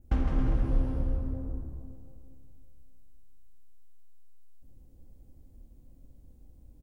Orchestra Stab
An amazing and great sounding orchestra hit for your music!
Samples and instruments created with the soundfont SGM V2.01.
Software = Audacity. Sequencing device: Midi creating software.